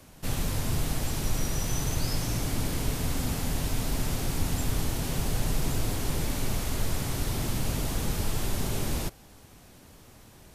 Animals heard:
Black-throated Green Warbler